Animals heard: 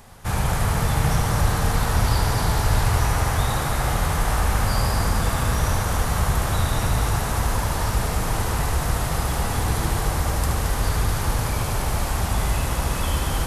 Gray Catbird